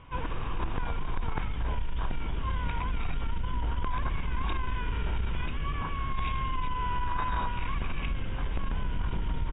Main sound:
mosquito